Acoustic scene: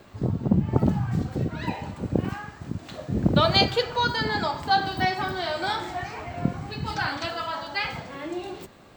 park